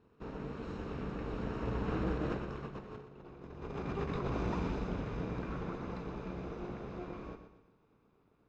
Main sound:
pump